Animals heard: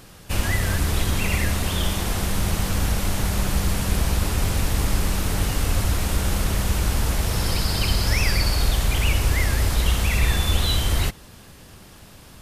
Black-headed Grosbeak, Hermit Thrush, Orange-crowned Warbler